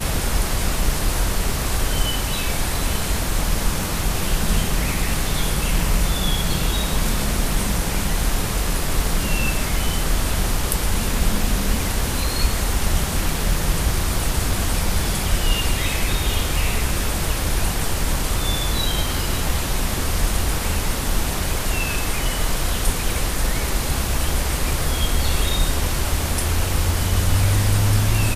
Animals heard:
Hermit Thrush